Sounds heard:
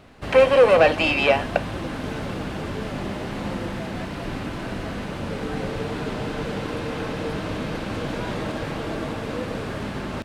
subway and metro and underground, rail transport, vehicle